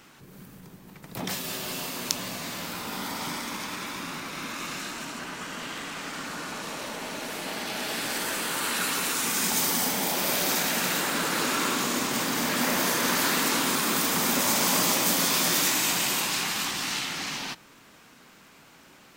cars passing on wet road
Recording cars as they pass on a wet street. March 3, 10 PM.
car, cars, field-recording, night, passing, road, traffic, wet